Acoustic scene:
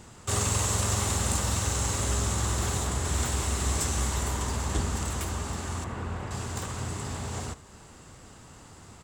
street